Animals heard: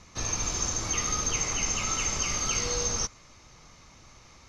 Cinereous Tinamou, Gray-fronted Dove, Hauxwell's Thrush, Undulated Tinamou, White-winged Becard